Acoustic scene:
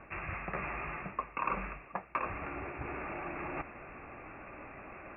kitchen